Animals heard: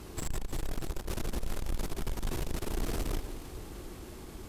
Brown Creeper